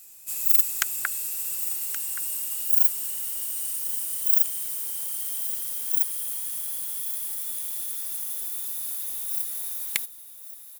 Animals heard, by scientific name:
Pterolepis spoliata